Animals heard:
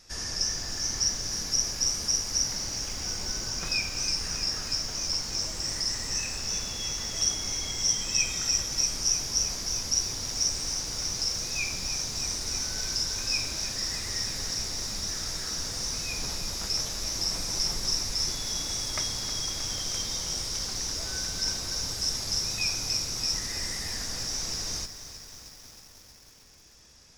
Amazonian Barred-Woodcreeper, Amazonian Grosbeak, Black-faced Antthrush, Buff-breasted Wren, Grayish Mourner, Hauxwell's Thrush, Little Tinamou, Solitary Black Cacique